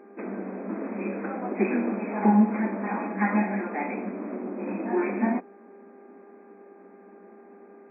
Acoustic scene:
subway station